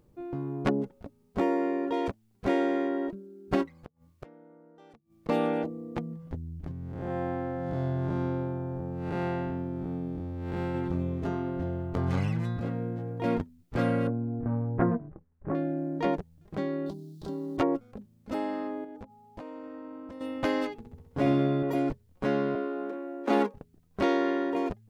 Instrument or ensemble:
acoustic guitar